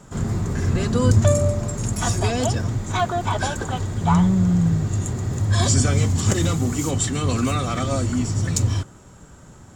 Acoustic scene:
car